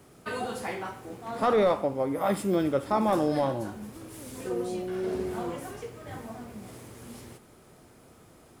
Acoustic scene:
crowded indoor